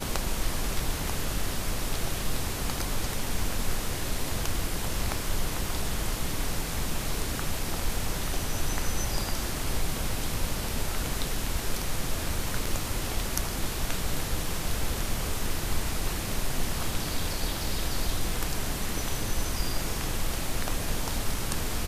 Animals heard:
Black-throated Green Warbler, Ovenbird